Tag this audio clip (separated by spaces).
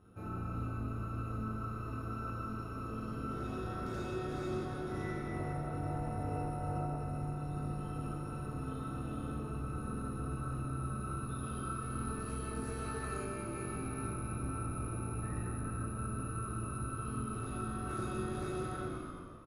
ambience cinematic dark eerie sample